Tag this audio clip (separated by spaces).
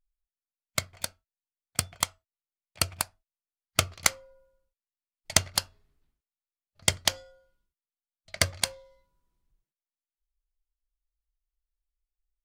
light switches string pull click switch toggle roof